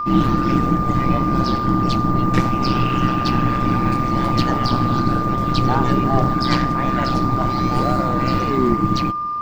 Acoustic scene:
park